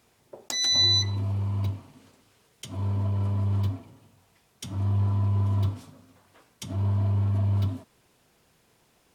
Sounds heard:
engine